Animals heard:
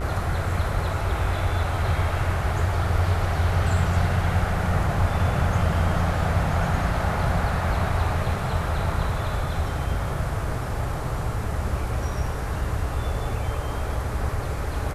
Black-capped Chickadee, Northern Cardinal, unidentified bird